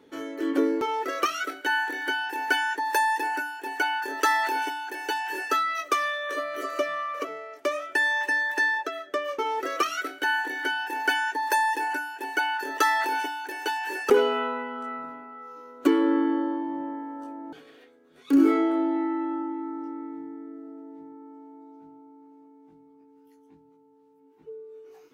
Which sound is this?
Sketch of a Seafaring Influenced Mandolin. I'll help promote if you send a link.
cape, chanty, coastal, cod, folk, mandolin, sea, shanty, sketch, whaling